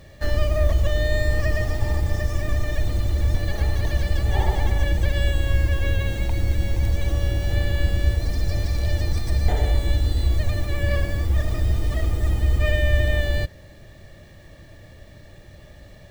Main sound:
mosquito